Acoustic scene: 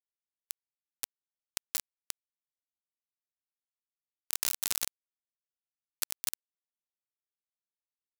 restaurant